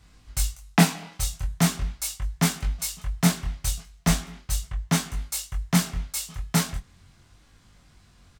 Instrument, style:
drum kit, rock